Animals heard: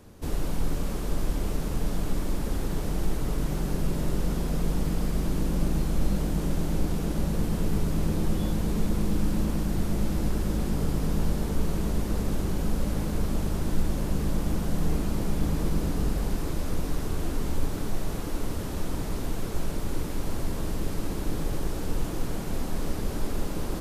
Black-throated Green Warbler